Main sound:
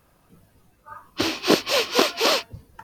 sniff